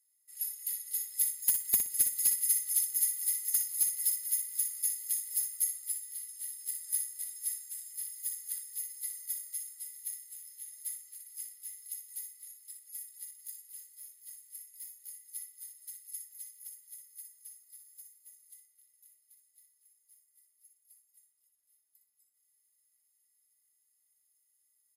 sleigh bells recording.7ST fade
Hand sleigh bells recorded on Tascam DR22.
Fades in and out.